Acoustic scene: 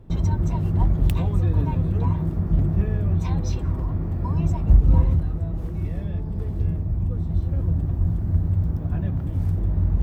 car